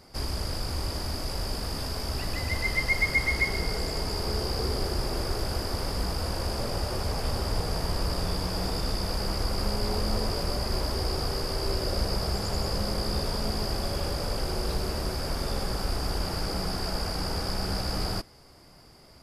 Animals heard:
Pileated Woodpecker